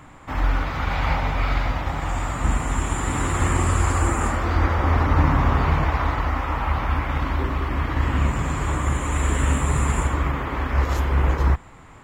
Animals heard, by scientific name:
Tettigonia cantans